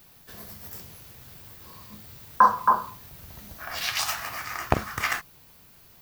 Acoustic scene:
restroom